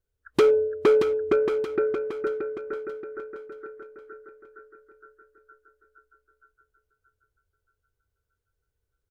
CS Magn Obj 2 spr 2 bands Samples 6
Hits from a contact mic instrument with 2 rubber bands and 2 springs.
noise, spring, contact